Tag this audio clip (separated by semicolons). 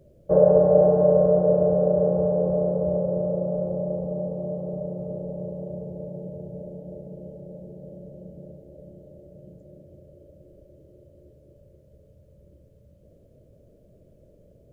clean; cymbal; splash; crash; percussion; drums; dry; quality; cymbals; zildjian